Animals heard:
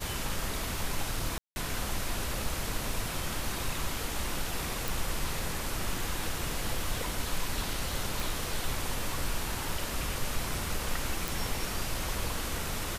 Black-throated Green Warbler, Ovenbird